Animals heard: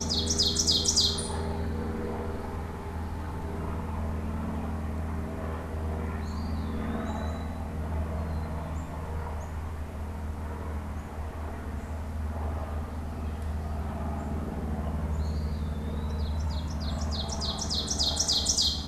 Black-capped Chickadee, Eastern Wood-Pewee, Ovenbird